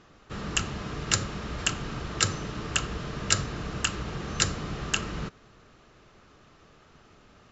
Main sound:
valve